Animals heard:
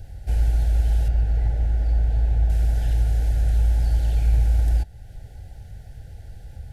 Red-eyed Vireo